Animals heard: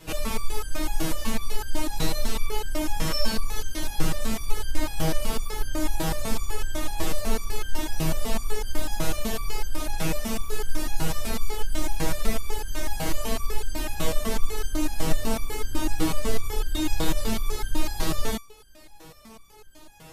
American Robin, Black-throated Green Warbler, Eastern Wood pewee, Ovenbird, Red-breasted Nuthatch